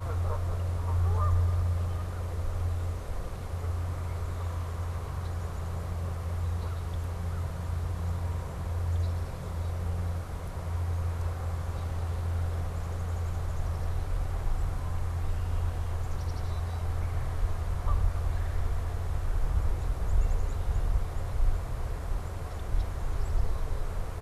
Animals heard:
Black-capped Chickadee, Canada Goose, Red-bellied Woodpecker